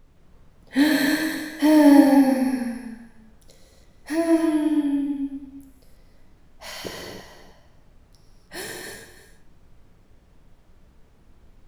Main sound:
sigh